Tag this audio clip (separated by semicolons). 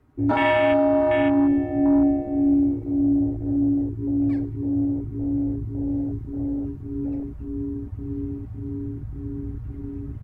bell; birds; church; field-recording; Sint-Kruis-Winkel; Gent; graveyard; ambiance